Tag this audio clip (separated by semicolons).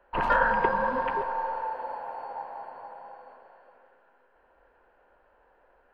beacon; distress; radar; signal; sonar; space; spacecraft; spaceship; transmission